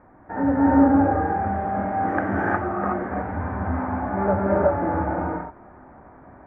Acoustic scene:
restaurant